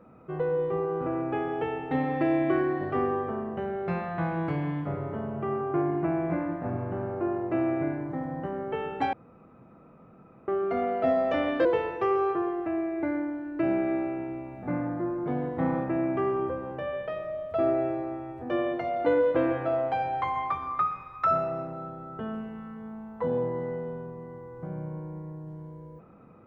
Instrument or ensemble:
solo piano